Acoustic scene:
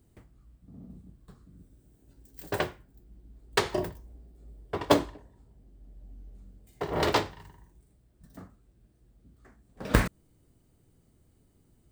kitchen